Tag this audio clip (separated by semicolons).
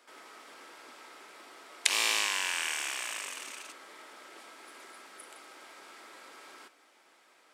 low; battery; shaver